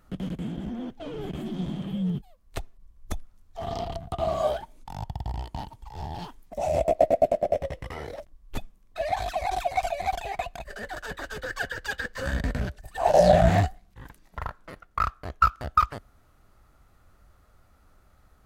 You can make some really funny sounds when doing the dishes! This is a collage of sound snippets of all types and sorts. I decided to create one big file instead of dozens of little ones, so you have to slice it up to pick the right one for your purpose. Ideal for cartoons or funny situations. I apologize for the breathing you hear now and then, I had a cold.